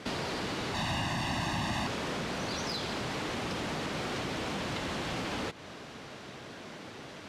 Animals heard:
Chestnut-sided Warbler